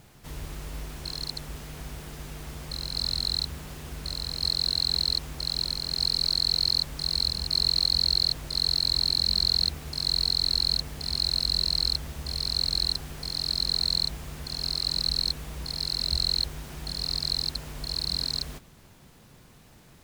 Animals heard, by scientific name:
Nemobius sylvestris